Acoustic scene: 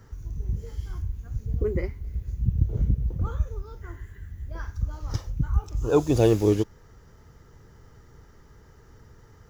park